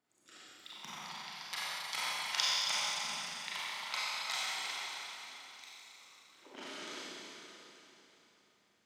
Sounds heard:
chewing and mastication